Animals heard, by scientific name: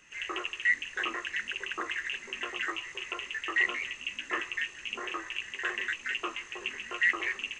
Boana bischoffi, Boana faber, Leptodactylus latrans, Sphaenorhynchus surdus